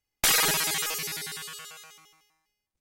Sound made with the Arturia Minibrute.
analog, synth, synthetic, synthesizer, minibrute